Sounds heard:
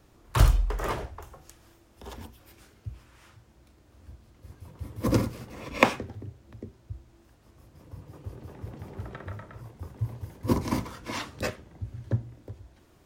cutlery dishes, window open close